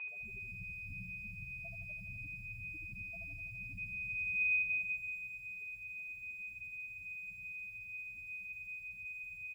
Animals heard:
Common Yellowthroat